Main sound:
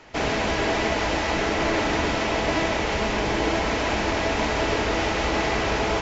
fan